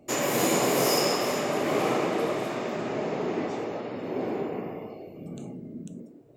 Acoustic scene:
subway station